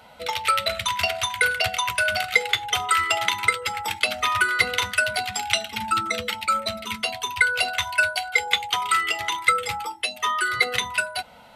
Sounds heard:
keyboard typing, phone ringing